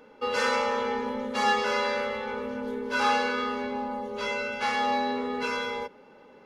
111013 - Sirmione - Kirchenlaeuten
field recording of the church bell in Sirmione.
field-recording, bell, church